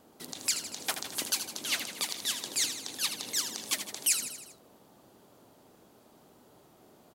Just some incoming ricochet i've recorded with my minidisc
some years ago.
Hope You Like:)